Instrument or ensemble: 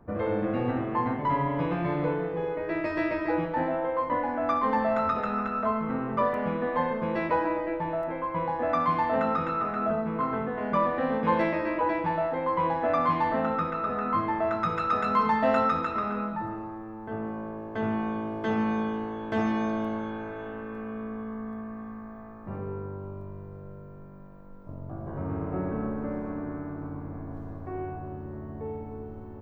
solo piano